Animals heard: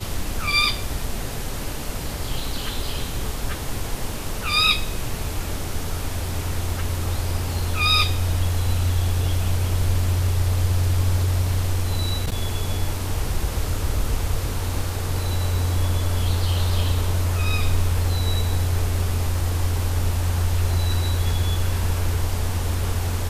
Black-capped Chickadee, Blue Jay, Mourning Warbler